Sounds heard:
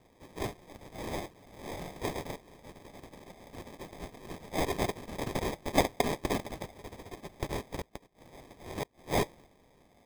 writing, domestic sounds and home sounds